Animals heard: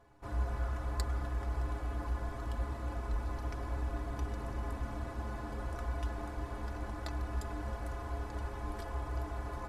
American Crow